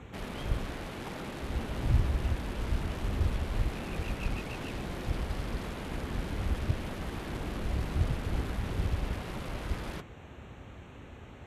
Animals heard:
Rock Wren